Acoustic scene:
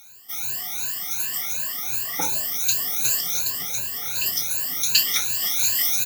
restroom